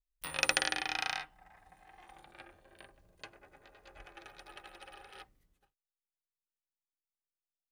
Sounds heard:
coin (dropping), domestic sounds and home sounds